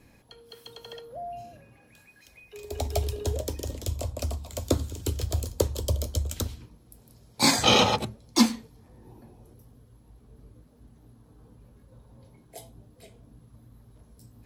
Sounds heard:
keyboard typing, phone ringing